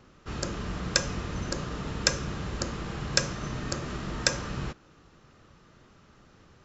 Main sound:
valve